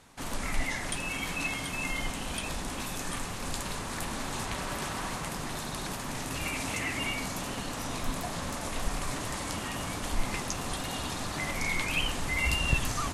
LIGHT RAIN AND BIRDS in scotland
recorded in dundee during a rainy day